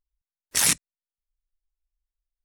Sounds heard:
packing tape and duct tape, domestic sounds and home sounds